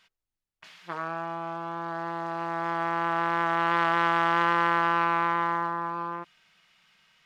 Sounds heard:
trumpet, brass instrument, musical instrument, music